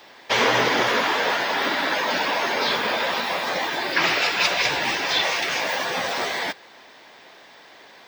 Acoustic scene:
park